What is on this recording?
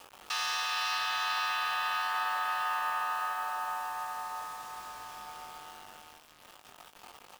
Evolver cymbal 2
closed, dave, dsi, evolver, hihat, metallic, smith